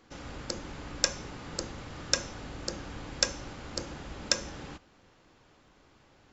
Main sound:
valve